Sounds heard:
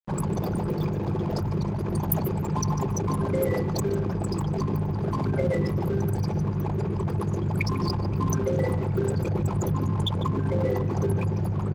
microwave, phone ringing, running water